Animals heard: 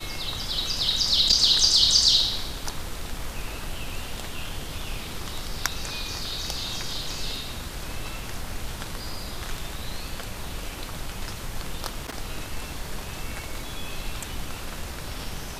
Black-throated Green Warbler, Eastern Wood pewee, Hermit Thrush, Ovenbird, Red-breasted Nuthatch, Scarlet Tanager